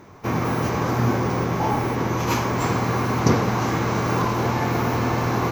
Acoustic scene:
cafe